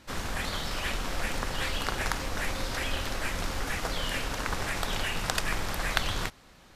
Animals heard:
Red-eyed Vireo, Unknown Mammal